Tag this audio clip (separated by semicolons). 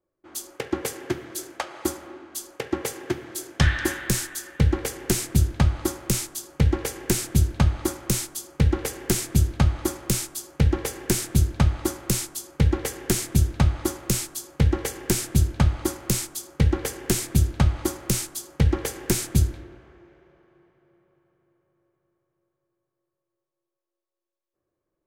synth; percussion-loop; improvised; ambient; rhythmic; sad; 130-bpm